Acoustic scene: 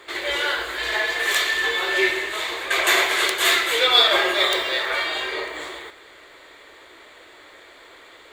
crowded indoor